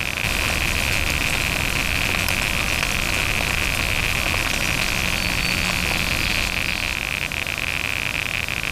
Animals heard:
Black-throated Green Warbler, Ovenbird